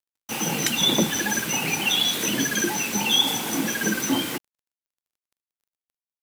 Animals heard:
Red-fronted Tinkerbird